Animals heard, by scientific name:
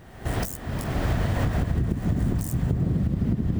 Chorthippus brunneus